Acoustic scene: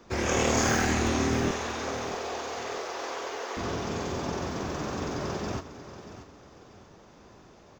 street